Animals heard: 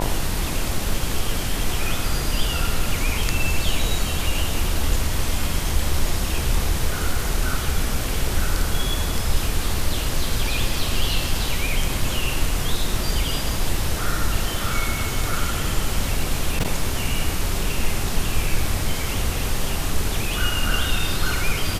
American Crow, American Robin, Black-throated Green Warbler, Hermit Thrush, Ovenbird, Scarlet Tanager